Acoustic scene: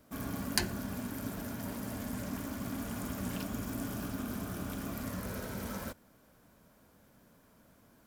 kitchen